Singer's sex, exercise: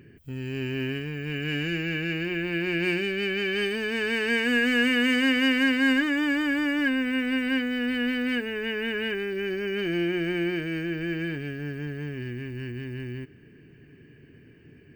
male, scales